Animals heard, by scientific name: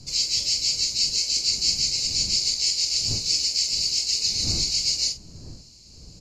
Cicada orni